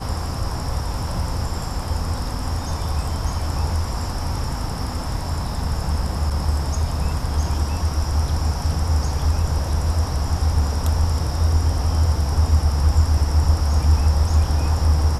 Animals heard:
Black-capped Chickadee